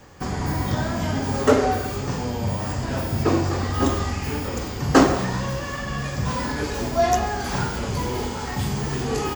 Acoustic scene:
cafe